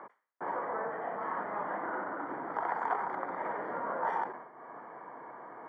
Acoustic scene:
cafe